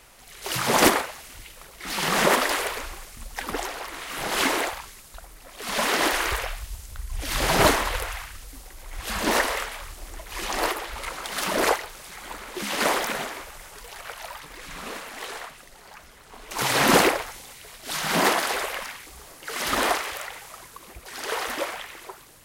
Water waves
ambient, background, beach, bubble, coast, gurgle, ocean, scrushing, sea, shore, splash, water, wave, waves, waving, whoosh